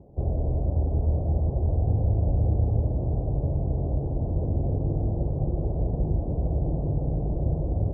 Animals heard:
Wood Thrush